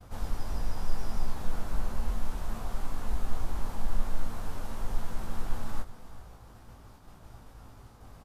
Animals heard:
Yellow-rumped Warbler